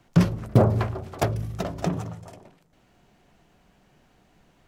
Empty metal oil barrel is kicked and it falls down
barrel, clang, metal, metallic, oil-barrel